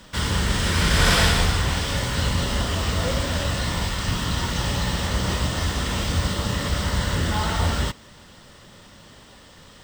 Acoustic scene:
residential area